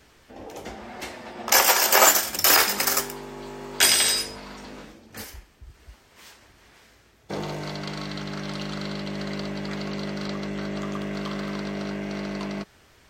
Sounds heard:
coffee machine, cutlery dishes, wardrobe drawer open close